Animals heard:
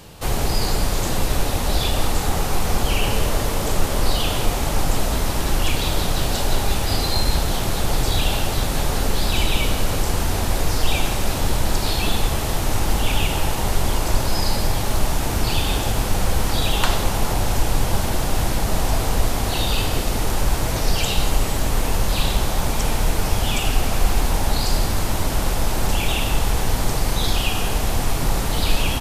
Broad-winged Hawk, Red-eyed Vireo, Unknown Mammal